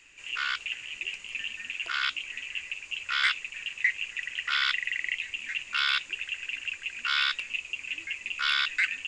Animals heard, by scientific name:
Boana bischoffi, Leptodactylus latrans, Scinax perereca